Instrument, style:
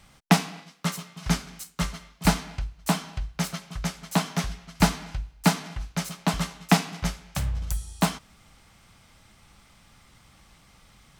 drum kit, neworleans